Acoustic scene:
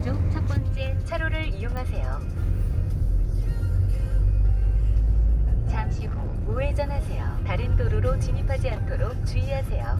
car